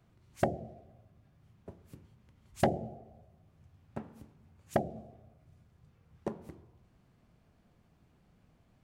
Recording of a plunger against the floor .
bathroom, suction